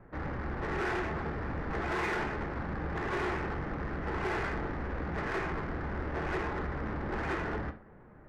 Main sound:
slide rail